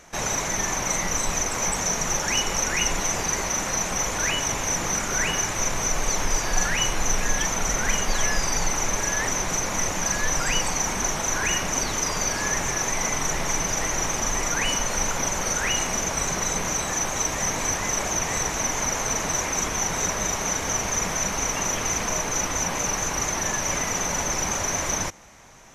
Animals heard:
Rufous Chatterer, Slate-colored Boubou